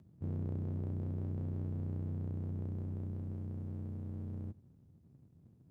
Beautiful metallic textures made by recording the sustain sound of a cymbal after it has been it. Recorded in XY-Stereo with Rode NT4 and Zoom H4 Handy Recorder.